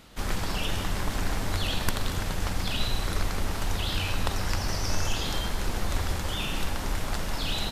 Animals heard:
Black-throated Blue Warbler, Red-eyed Vireo